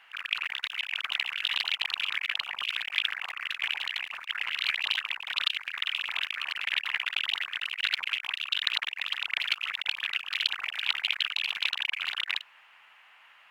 This sample is part of the "Space Drone 3" sample pack. 1minute of pure ambient space drone. Space droplets.